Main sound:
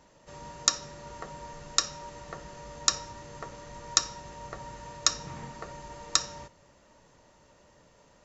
valve